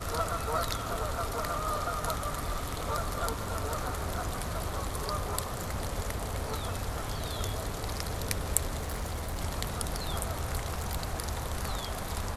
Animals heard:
Canada Goose, Red-winged Blackbird